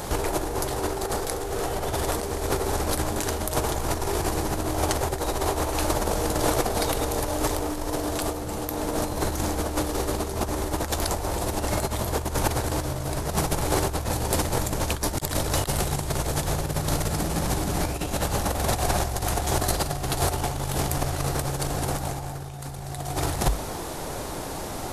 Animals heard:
Great Crested Flycatcher